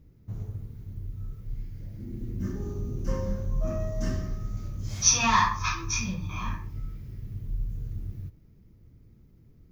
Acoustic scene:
elevator